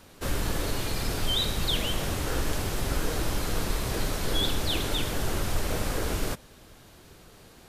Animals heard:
Blue-headed Vireo